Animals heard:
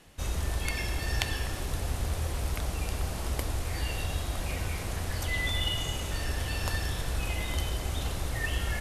Blue Jay, Wood Thrush